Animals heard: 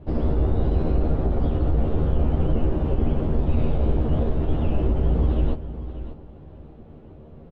Eastern Wood-Pewee, Red-eyed Vireo